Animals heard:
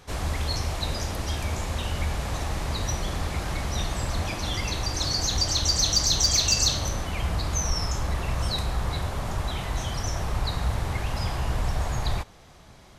Gray Catbird, Ovenbird